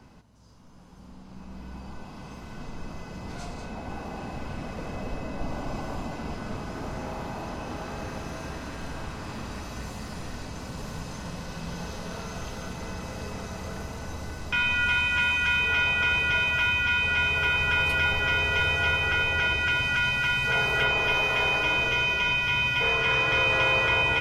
short train close
Short passenger train approaches & passes @ close distance. Recorded w/ internals, in XY, on a Sony D-50.
field-recording, industry, train, whistle